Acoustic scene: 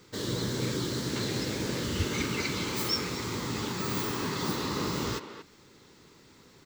park